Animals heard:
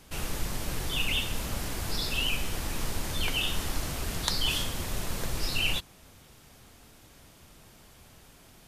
Red-eyed Vireo